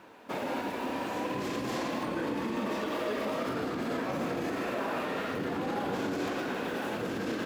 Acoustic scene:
subway station